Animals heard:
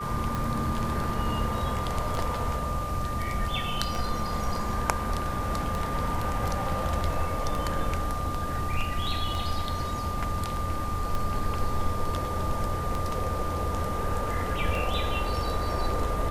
Hermit Thrush, Swainson's Thrush, Yellow-rumped Warbler